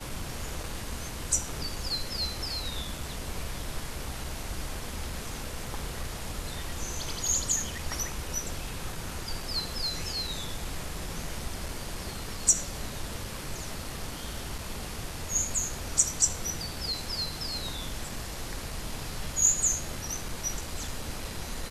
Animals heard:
House Wren, Rufous-capped Warbler, Rufous-collared Sparrow, Rufous-tailed Hummingbird